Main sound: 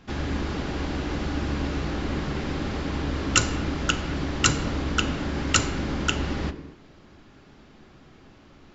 valve